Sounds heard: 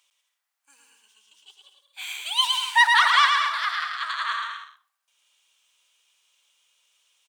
laughter, human voice